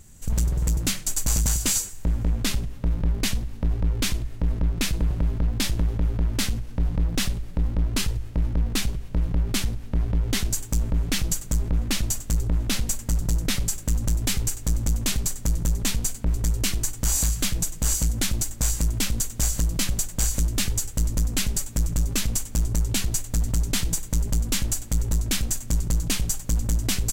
Recorded some messages from my phone into audacity and added effects such as phaser and delay. Improvised over top of the messages with distorted tr606 beats.
techno, drum, human, beat, phone, delay, hardcore, tr606, extreme, voice, hard, bass, distortion, insane, accent, acid, hardware, indian, re20, space, echo, funny, recording, flange, phaser, loop, quadraverb, pizza, message, roland